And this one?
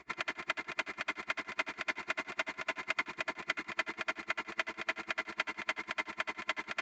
Vehicle Motor Pump Idle Engine Stereo 02
Motor Pump - Idle - Loop.
Gear: Tascam DR-05.
car, engine, generator, idle, industrial, loop, machine, machinery, mechanical, motor, power, pump